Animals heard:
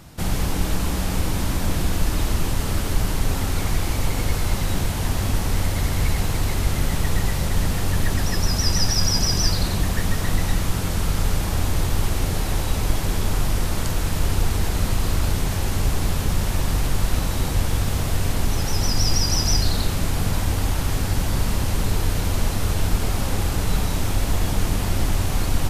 Black-capped Chickadee, Mourning Dove, Yellow-rumped Warbler